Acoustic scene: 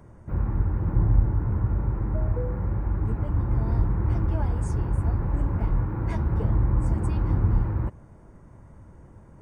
car